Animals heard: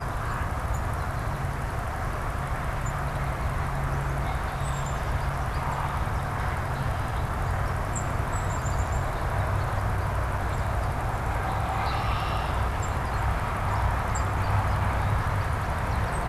Red-winged Blackbird, Tufted Titmouse